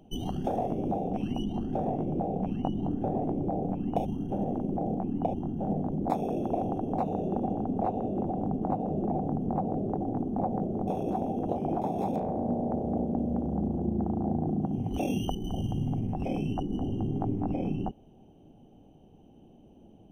Tech Background
Background used for video games and movies.
Link me what you used it in.
ambient, background, creepy, cyberpunk, echo, reverb, sci-fi, technology, unearthly